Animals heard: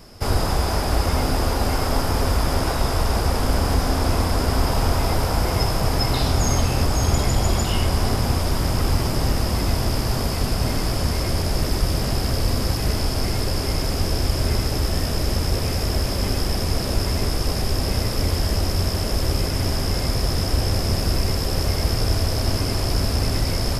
Song Sparrow